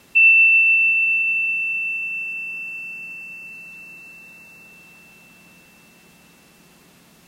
Aud Energy chime high note pure
energetic healing sound